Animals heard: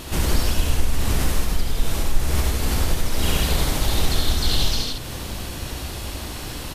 Ovenbird, Red-eyed Vireo